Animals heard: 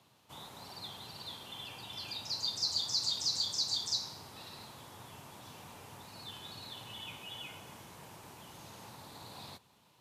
Ovenbird, Pine Warbler, Veery